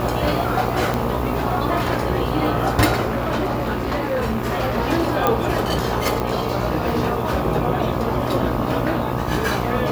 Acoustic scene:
restaurant